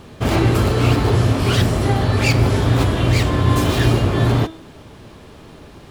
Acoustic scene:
restaurant